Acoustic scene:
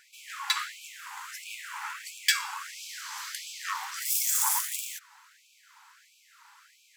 restaurant